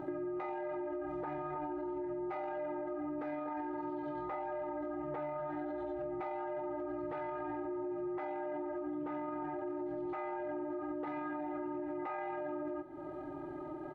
A churchbell ringing in the small village of Francheville (Belgium) - exterior recording - Mono.
Recorded in 2003
Tascam DAT DA-P1 recorder + Senheiser MKH40 Microphone.